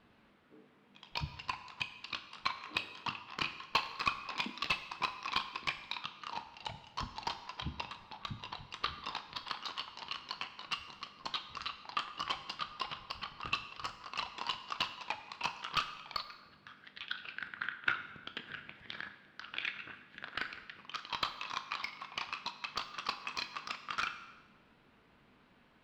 Nutshake WET
This is me shaking 5 hazelnuts in my hands. Sounds a bit like dice. There is a unprocessed version of this recording as well.